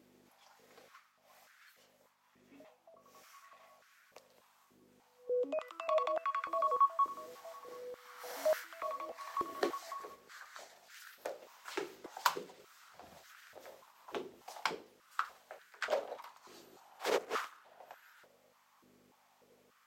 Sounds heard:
footsteps, light switch, phone ringing, window open close